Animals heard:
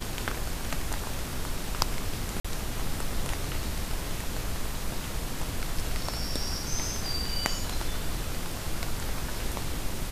Black-throated Green Warbler, Hermit Thrush